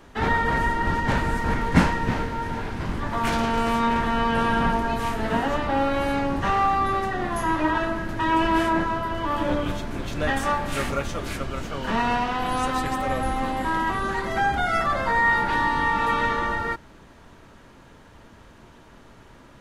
Violin player in suburban train Moscow - Petushki, XY mics
Street musician plays violin in a wagon of riding suburban train on Moscow-Petushki route.
Recorded with Roland R-26's internal mics.
Moscow, Petushki, Russia, Russian, ambience, crowd, field-recording, musician, railway, ride, street-music, street-musician, suburban-train, train, train-ride, violin, wagon